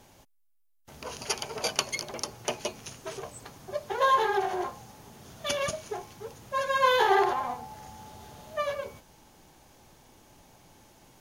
Swing2short RustyResonance AlumSpringPark Nov2011
A recording of swinging on a swing set with beautifully rusted joints. The resonances from all the squeaking as you swing creates some great resonant moments. Recorded with my phone.